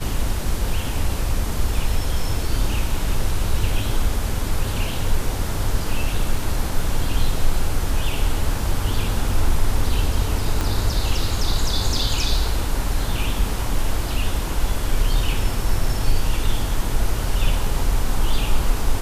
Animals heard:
Black-throated Green Warbler, Ovenbird, Red-eyed Vireo